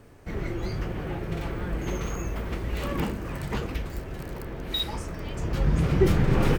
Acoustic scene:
bus